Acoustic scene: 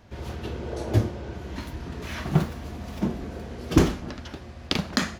kitchen